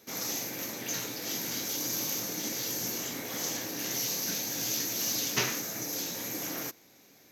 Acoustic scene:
restroom